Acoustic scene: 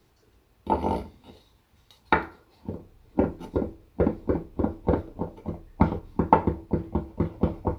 kitchen